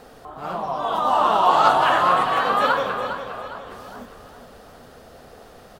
Group of people saying "awwwwww"
According to the urban dictionary: "Awwww" is used to express a sentimental reaction to warm fuzzy experiences. (The number of W's at the end is arbitrary, but at least two or three normally occur in this word.) Also used as an expression of sympathy or compassion.
Sony ECM-99 stereo microphone to SonyMD (MZ-N707)
crowd, group, human, sympathy